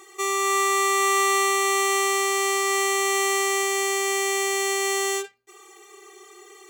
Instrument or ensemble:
harmonica-hohner-super